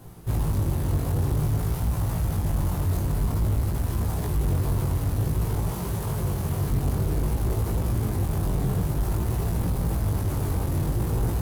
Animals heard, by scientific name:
Roeseliana roeselii